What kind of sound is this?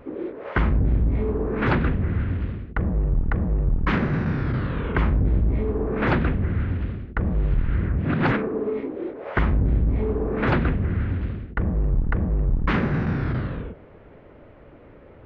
Slow Beast (Mixdown)
This is a 109 BPM loop I made for a song released in 2007. This is the mixdown, but there is a highpass and a lowpass version of this beat as well.
Hope you like it.
109, beat, bpm, dark, loop, low, slow